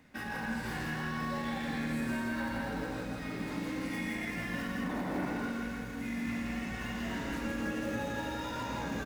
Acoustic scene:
cafe